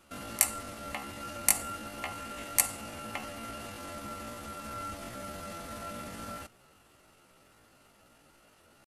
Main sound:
valve